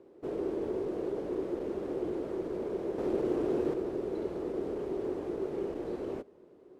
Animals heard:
Black-headed Grosbeak